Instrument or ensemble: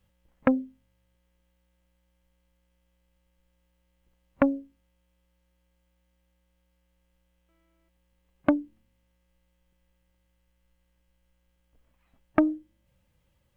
electric guitar